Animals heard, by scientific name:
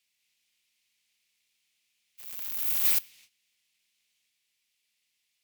Poecilimon artedentatus